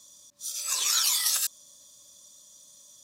Alternate Sound of metal running along metal to sound like a Guillotine might have. Note this does not have the trademark clunk at the end so it might be used for a sword "draw".
metal, knife, guillotine, scraping, sharpening, blade